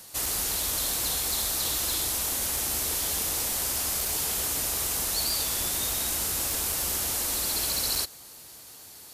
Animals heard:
Eastern Wood pewee, Ovenbird, Pine Warbler